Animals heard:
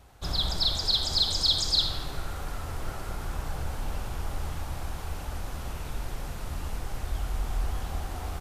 Ovenbird